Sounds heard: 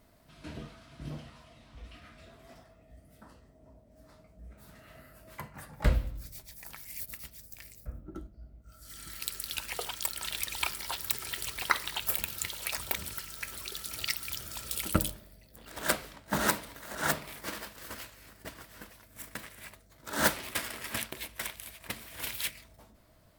running water, toilet flushing